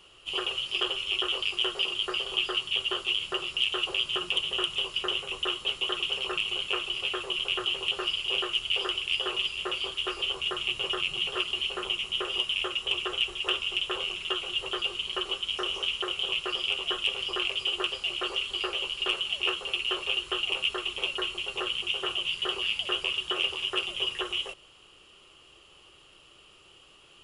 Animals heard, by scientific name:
Boana faber, Dendropsophus minutus, Elachistocleis bicolor, Physalaemus cuvieri, Sphaenorhynchus surdus